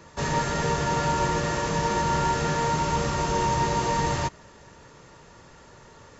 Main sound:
valve